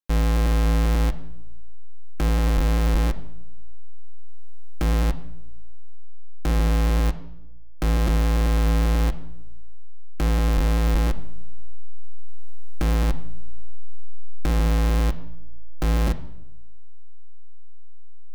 PHAT SUB BASS
Wobbles, LFO, bass